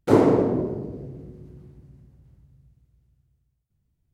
One of a series of sounds recorded in the observatory on the isle of Erraid